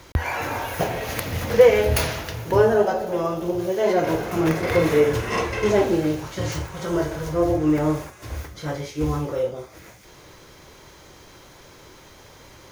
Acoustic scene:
elevator